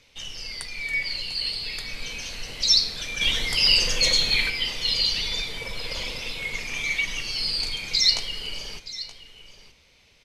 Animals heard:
Apapane, Hawaii Creeper, Warbling White-eye